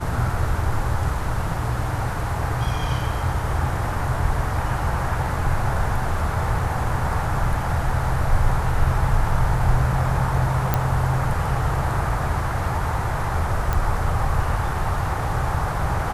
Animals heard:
Blue Jay